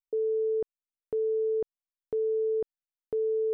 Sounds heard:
telephone, alarm